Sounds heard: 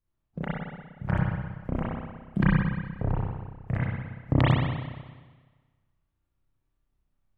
walk and footsteps